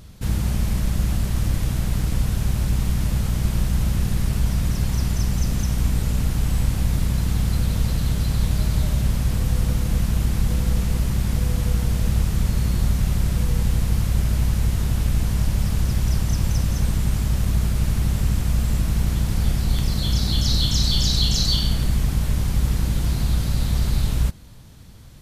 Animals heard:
Black-throated Green Warbler, Blackburnian Warbler, Mourning Dove, Ovenbird